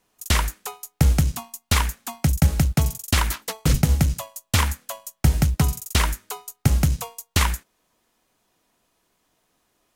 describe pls
righteous rhombus loop
hip, funky, trap, beat, fusion, music, loop